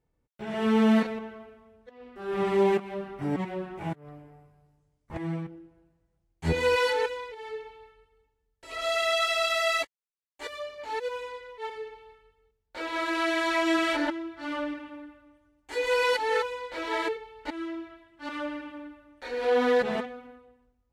These are string samples used in the ccMixter track, Corrina (Film Noir Mix)